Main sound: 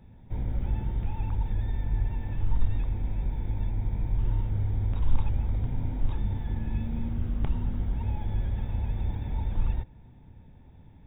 mosquito